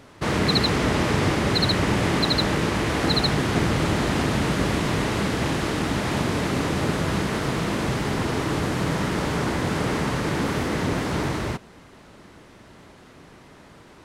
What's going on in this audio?
crickets-night-morocco-waves
Recorded ambiance for a surf movie I was producing in Morocco a few years ago. Recorded with H4N
nature, coast, seashore, wave, morocco, water, beach, crickets, africa, summer, sand, seaside, night, insects, waves, field-recording, ocean, shore, cicades, ambiance, relaxing, splashing, splash, ambient, sea, breaking-waves, surf